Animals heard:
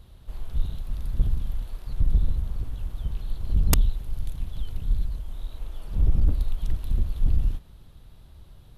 Eurasian Skylark